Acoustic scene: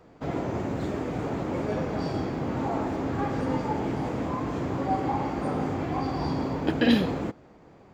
subway station